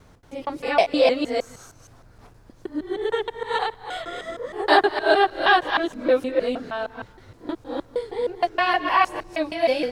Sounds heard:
laughter, human voice